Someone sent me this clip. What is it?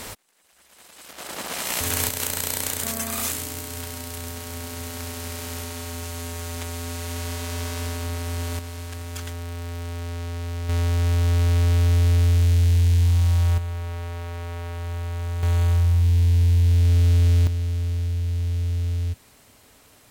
carmelo pampillonio emf reel
Created by Carmelo Pampillonio for use in the Make Noise Morphagene.
The chaotic vibratory ecologies of electromagnetic fields emitted from all the technological instruments and interfaces involved in this project. These ambient broadband measurements were taken with various EMF sensors, where the discharges of imperceptible energies are rendered sensible as symphonic microsounds which impart the extent to which our surrounding spaces are not simply passive backgrounds. The art of magnetic field recording is intriguing precisely because it makes us privy to vibrations of an inhuman axis, making it a form of non-anthropocentric art.
Part of the “Geophysical Vibrations” Reel pack.
electromagnetic-fields, emf, field, mgreel, nature, rain, resonance, seismic, seismograph, very-low-frequency, vlf, wind